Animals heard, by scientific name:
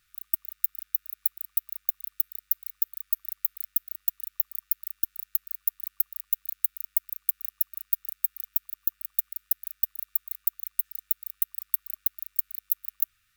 Barbitistes kaltenbachi